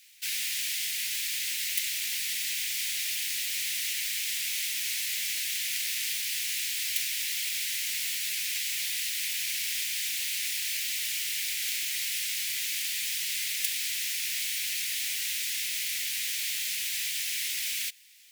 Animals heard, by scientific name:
Leptophyes albovittata